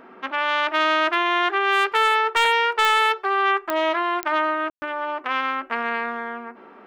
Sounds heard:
trumpet, brass instrument, musical instrument, music